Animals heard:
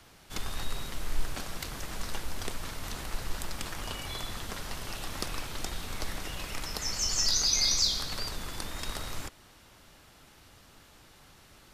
Chestnut-sided Warbler, Eastern Wood pewee, Rose-breasted Grosbeak, Wood Thrush